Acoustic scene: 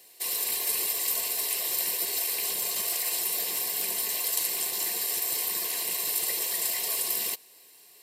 restroom